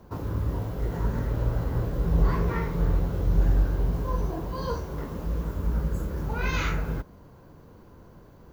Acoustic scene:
residential area